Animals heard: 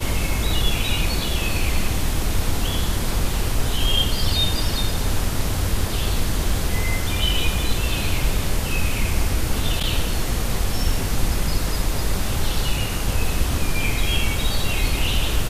American Robin, Blue-headed Vireo, Hermit Thrush